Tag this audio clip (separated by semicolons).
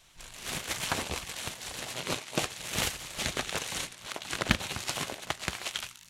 noise; plastic; ruffle